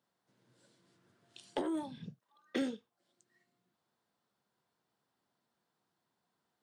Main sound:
throat clearing